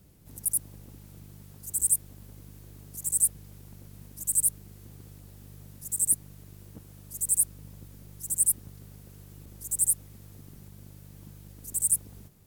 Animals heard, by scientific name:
Pholidoptera macedonica